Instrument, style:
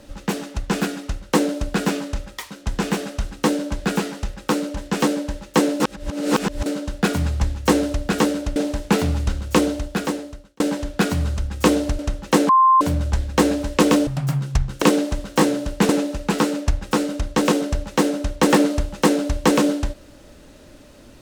drum kit, country